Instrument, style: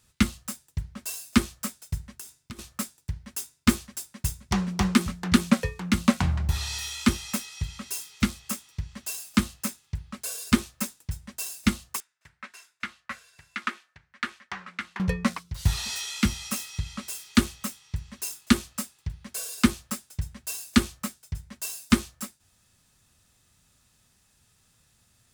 drum kit, soul